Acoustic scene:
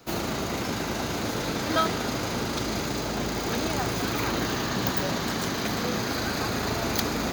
street